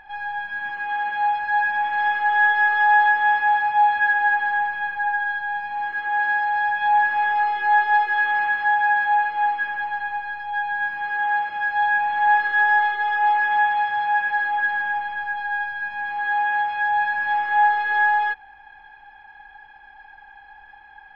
simple drone sound, created by using Ableton's Operator plus some Granulator and effects.
It can be used as a subtle background noise to make your scene tenser or etc.
you get it
experiment with volume automation